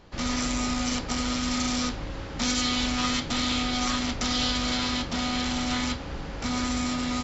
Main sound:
slide rail